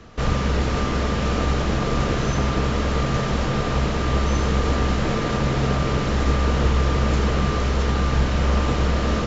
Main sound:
fan